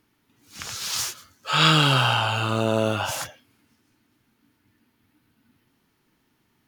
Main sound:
sigh